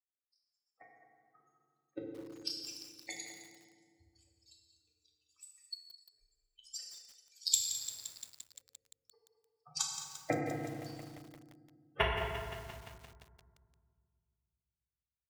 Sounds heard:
footsteps, keychain